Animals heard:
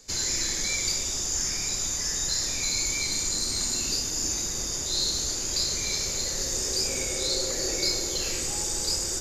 Hauxwell's Thrush, Screaming Piha